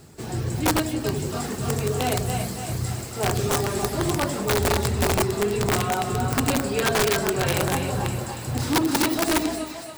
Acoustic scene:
cafe